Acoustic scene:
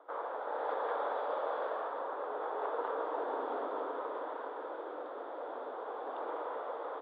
street